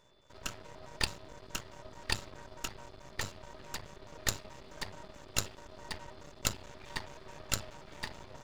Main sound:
valve